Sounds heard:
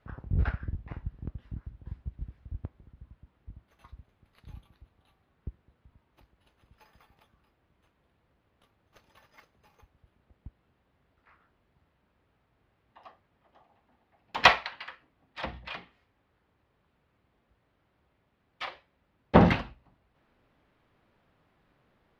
door open close, footsteps, keychain